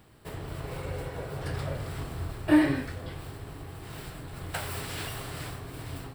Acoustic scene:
elevator